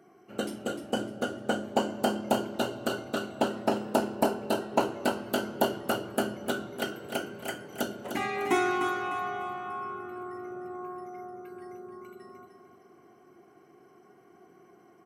HI KNOCKS 2 track recording of an old bare piano soundboard manipulated in various ways. Recordings made with 2 mxl 990 mics, one close to the strings and another about 8 feet back. These are stereo recordings but one channel is the near mic and the other is the far mic so some phase and panning adjustment may be necessary to get the best results. An RME Fireface was fed from the direct outs of a DNR recording console.
horror, effect, fx, piano, industrial, sound-effect, soundboard, sound, acoustic